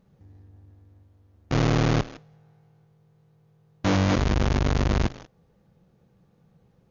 circuit bent keyboard
bent, circuit